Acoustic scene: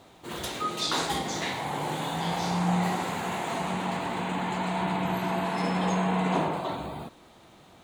elevator